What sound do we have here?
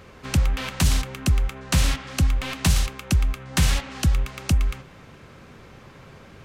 Dark Dream
drums, kick